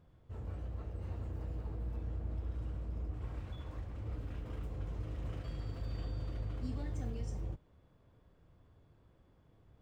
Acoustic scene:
bus